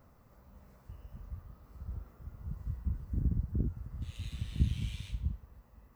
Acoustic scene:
residential area